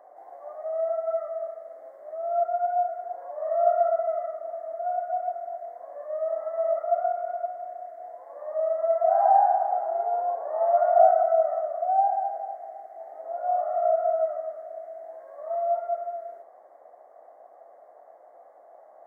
New Holland Honeyeaters (Phylidonyris novaehollandiae) slowed 32 times in edison.